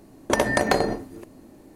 puodel ritmas
tea mug spinning
mug, spinning, tea